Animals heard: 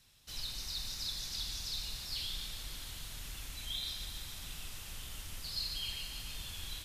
Blue Jay, Blue-headed Vireo, Ovenbird